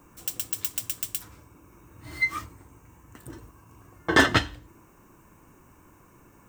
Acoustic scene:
kitchen